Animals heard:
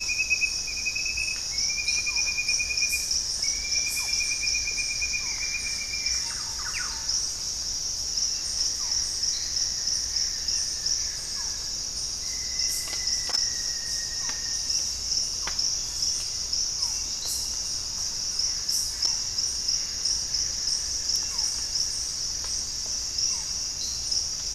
Barred Forest-Falcon, Black-faced Antthrush, Buff-throated Woodcreeper, Gray Antbird, Hauxwell's Thrush, Thrush-like Wren